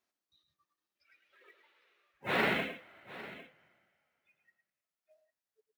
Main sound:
sigh